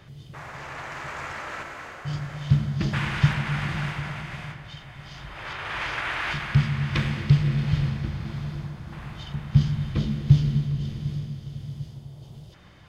8tr Tape Sounds.
artistic, fantastic, futuristic, magical, notions, philosophical, pluralistic, scientific, tape